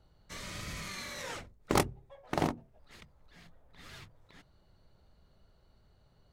05 screwdriver; near; screwing wood
Close; screwdriver screwing wood metalic smack